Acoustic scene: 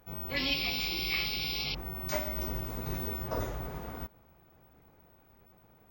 elevator